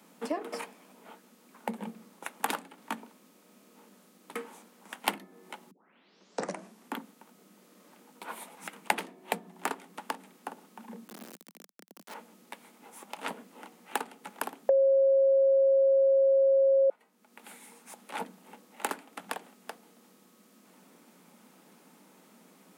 closing-door thump shut